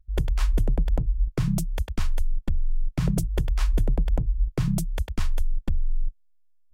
c sine ascending descending tom with hard drum snare hihat 150 bpm
drum loop with c sine bass.
bass, c, chord, drums, grime, sine